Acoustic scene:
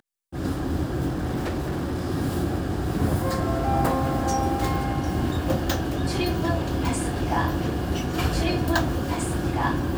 subway